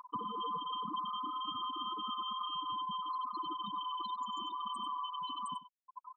Scary Waterpipe Sound at Apartment Complex
The sprinkler system was on the fritz, making this creepy, slowly-modulating sound like something out of a horror film. Recorded on an iPhone 3GS.
field-recording, strange, weird